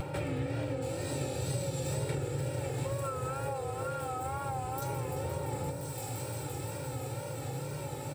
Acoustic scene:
subway station